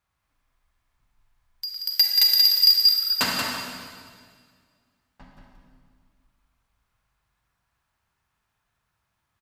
Bell, ringing, ring
Bell, ringing